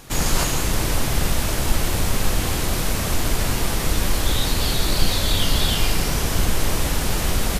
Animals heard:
Black-and-white Warbler, Veery